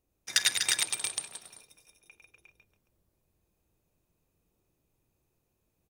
Breaking some old ugly plates and mugs on the floor.
Recorded with Zoom F4 and Sennheiser shotgun mic in a studio.